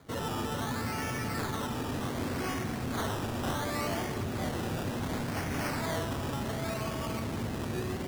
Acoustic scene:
crowded indoor